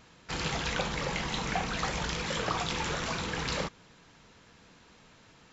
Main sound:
pump